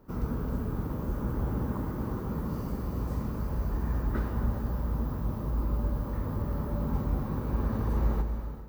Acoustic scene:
residential area